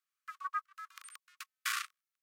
Some melodic and clicky rhythmic notes. Created with a Nord Modular making FM feedback processed through a gate and other manipulations.
nord, bloop, fm, funny, beep, notes, rhythm, loop, space